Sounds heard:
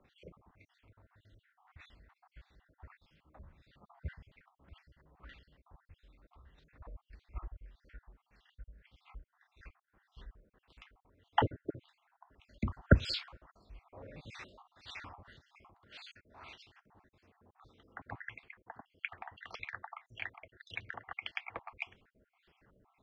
cutlery dishes, footsteps, keyboard typing